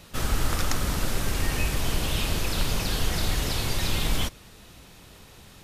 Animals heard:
American Crow, Ovenbird